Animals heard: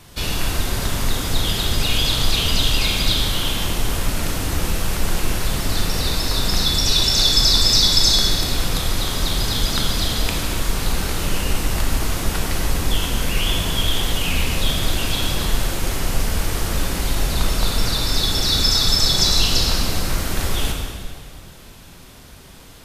Ovenbird, Scarlet Tanager